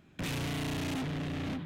A note on the guitar, with distortion.